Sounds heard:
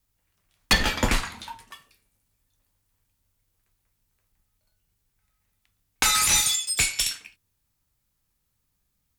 shatter, glass